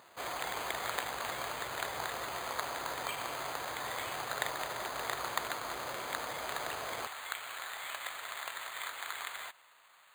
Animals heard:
Wood Thrush